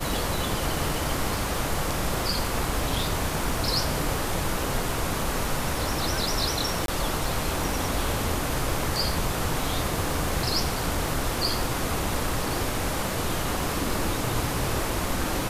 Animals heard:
Dusky Flycatcher, MacGillivray's Warbler